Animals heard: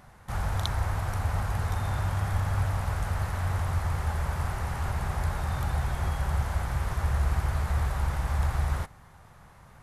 Black-capped Chickadee